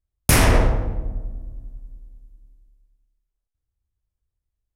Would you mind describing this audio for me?
This sound has been made with 2 hits on a lift door recorded close with a KM185.